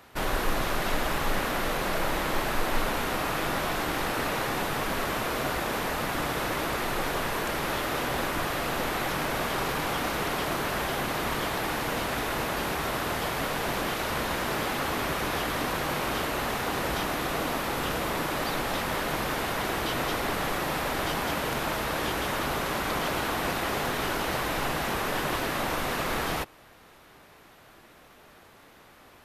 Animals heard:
Gray-crowned Rosy-Finch